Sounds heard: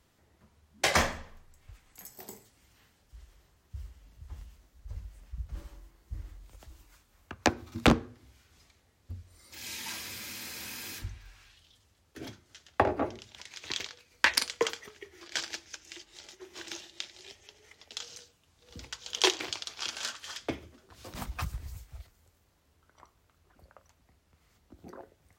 door open close, footsteps, keychain, running water